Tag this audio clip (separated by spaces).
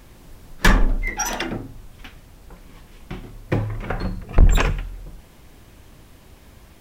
Chimney Door House